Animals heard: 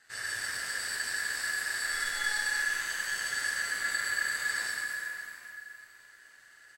Black-faced Antthrush, Cinereous Tinamou, Gray-fronted Dove, White-winged Becard, unidentified bird